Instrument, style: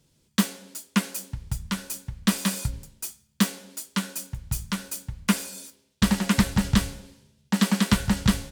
drum kit, funk